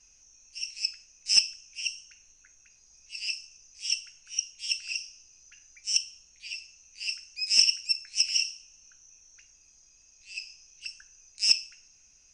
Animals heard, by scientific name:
Dendropsophus minutus, Leptodactylus podicipinus